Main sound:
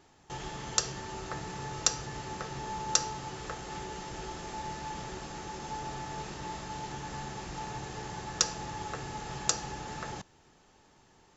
valve